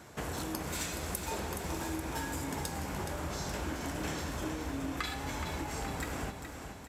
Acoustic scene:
restaurant